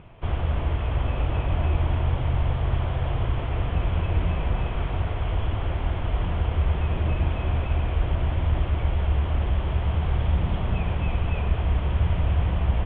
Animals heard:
Tufted Titmouse